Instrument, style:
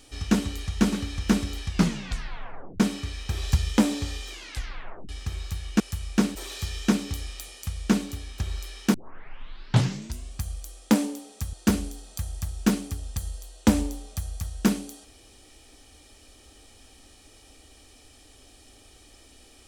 drum kit, rock